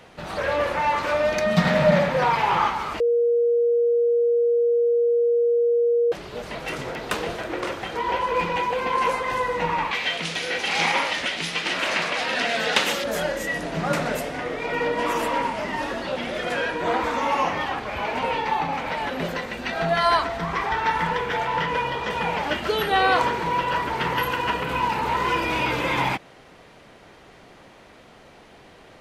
Recorded while walking through a crowded street market, I pass by a number of noisy stalls and finally run into a strident political message blared from a bullhorn.